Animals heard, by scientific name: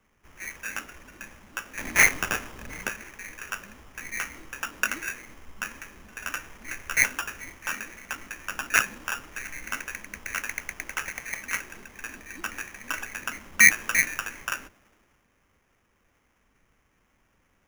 Boana bischoffi, Leptodactylus latrans, Sphaenorhynchus surdus